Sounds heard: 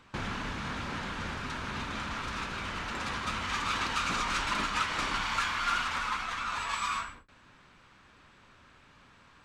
train, rail transport, vehicle